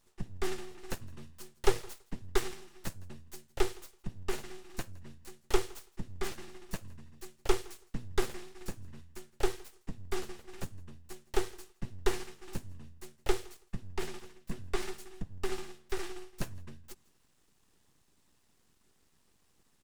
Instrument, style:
drum kit, neworleans